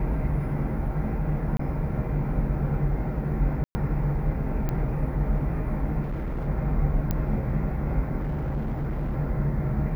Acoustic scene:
elevator